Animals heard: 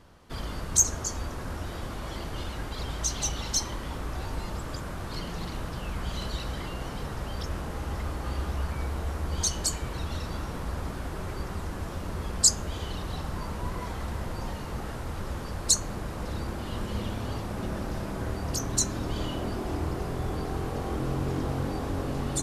Melodious Blackbird, Rufous-capped Warbler